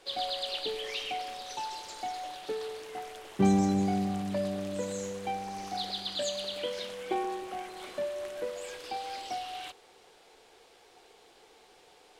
relaxation music #16
Relaxation Music for multiple purposes created by using a synthesizer and recorded with Magix studio.
I used sounds that aren't mine:
ambient, birds, creek, flow, flowing, harp, relaxation, relaxing, river, soft, stream, water